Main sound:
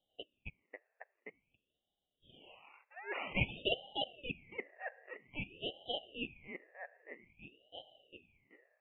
laughter